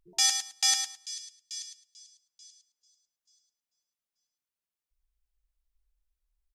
This is a beepy synth held for about a 1/32 or a 1/16 note. The note is c3 for reference.